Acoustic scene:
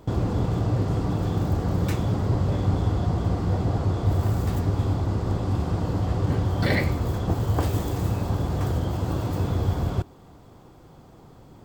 subway